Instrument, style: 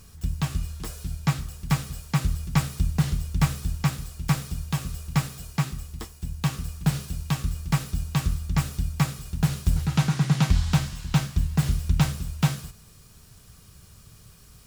drum kit, punk